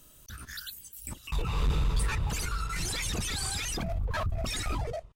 sound-design created with a lot of processing of various samples in Native Instruments Reaktor